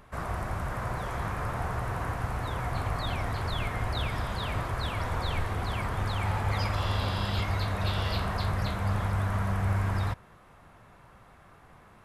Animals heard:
Northern Cardinal, Red-winged Blackbird